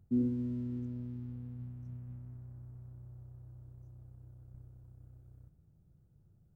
my mini guitar aria pepe
nylon, string